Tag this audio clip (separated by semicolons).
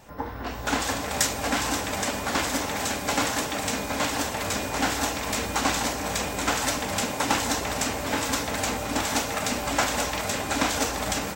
copier; copy-job; Copy-Room; office